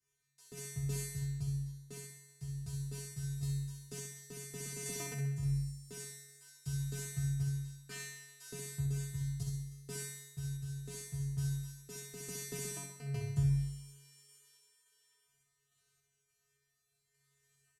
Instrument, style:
drum kit, rock